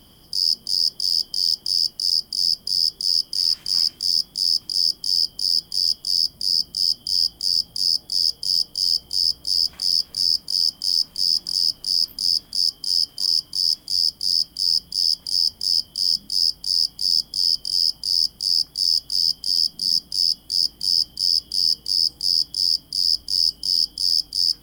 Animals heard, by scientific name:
Eumodicogryllus bordigalensis